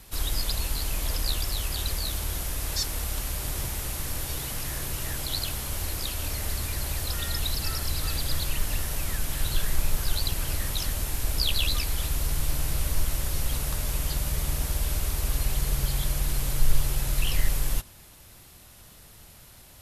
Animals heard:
Erckel's Francolin, Eurasian Skylark, Hawaii Amakihi